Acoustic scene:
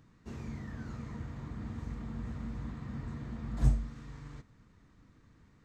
restroom